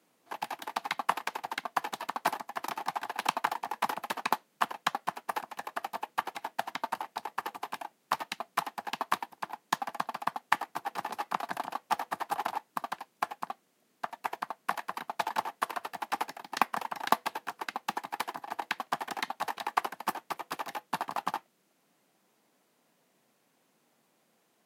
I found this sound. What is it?
Braille'n speak is a notetaker for blind people with Braille input and speech output. The development was discontinued. Here is an example how it sounds when someone is typing on it. Recorded with Zoom H1.